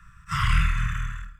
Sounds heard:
animal